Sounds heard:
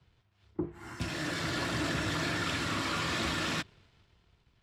footsteps, running water